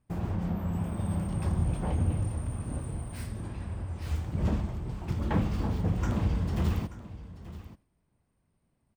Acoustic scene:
bus